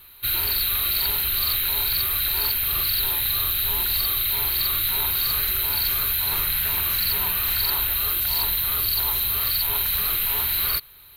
recorded in my backyard after a lot of rain, many frogs, crickets, cicadas and a spatter of rain. Location bellingen new south wales australia.